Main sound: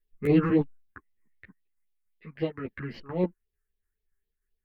sigh